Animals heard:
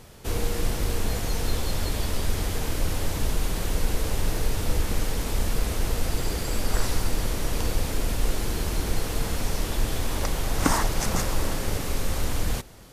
Dark-eyed Junco, Golden-crowned Kinglet, Yellow-rumped Warbler